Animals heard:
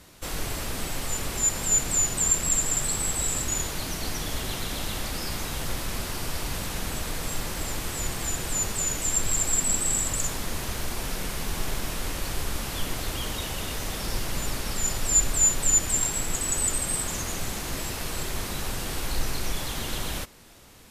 Golden-crowned Kinglet, Vesper Sparrow